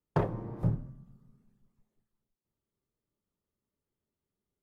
Piano, Pedal Depressed, Damp, A
Raw audio created by quickly pressing and releasing the sustain pedal of a baby grand piano, creating this quick, blurred mush of string vibrations.
I've uploaded this as a free sample for you to use, but do please also check out the full library I created.
An example of how you might credit is by putting this in the description/credits:
The sound was recorded using a "H1 Zoom recorder" on 8th June 2017.
damp, damped, depressed, pedal, piano, pressed, push, pushed, sustain